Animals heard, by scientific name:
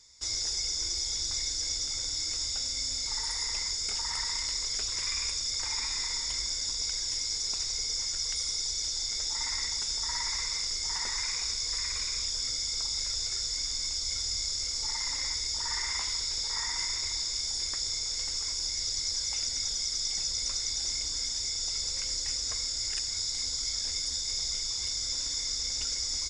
Boana albopunctata